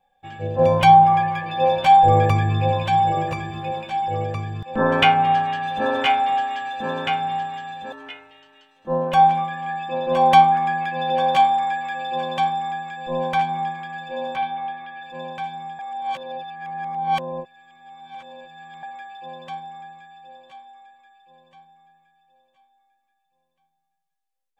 Doppler Bells
This is ERH's Bell CBN 163514 on four tracks layered and staggered for echoes, a touch of Doppler, a little syncopation and a touch of weirdness.
fi, science, space, dysrhythmic, Doppler, effect, weird